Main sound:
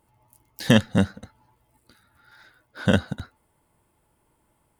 laughter